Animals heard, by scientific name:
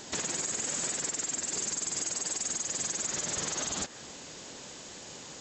Tettigonia cantans